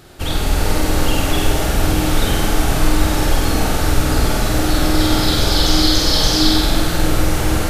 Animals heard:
Ovenbird, Red-eyed Vireo